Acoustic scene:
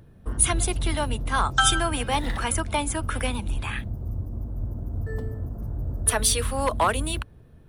car